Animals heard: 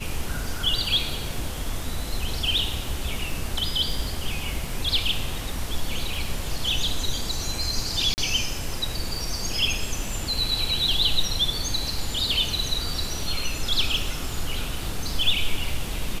American Crow, Black-and-white Warbler, Black-throated Blue Warbler, Eastern Wood pewee, Red-eyed Vireo, Winter Wren